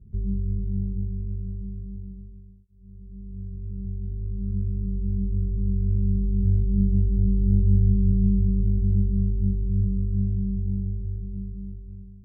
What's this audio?
I was fooling around with binaural beats and then things got weird. The sound is layered with several octaves of G and G flat.